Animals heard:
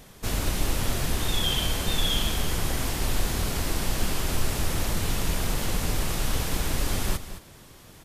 Blue Jay